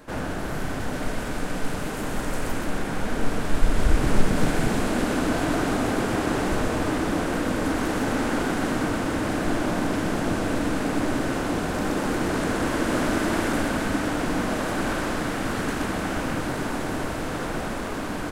Recorded with Tascam DR-44WL on a windy day in my backyard. Hiding behind a fence using a hat as a wind shield.
Stereo widening using hard pan and 5ms delay (so the first impulse of the sound is a bit weird)